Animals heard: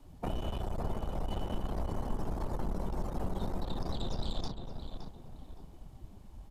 Ovenbird, Red-breasted Nuthatch